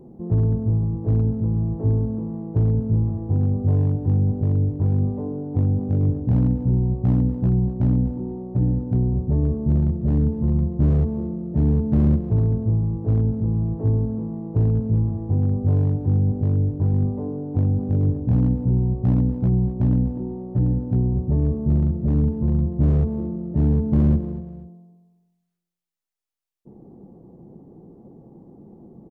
Dark loops 055 simple mix version 2 80 bpm
loop, piano, bpm, dark, bass, 80bpm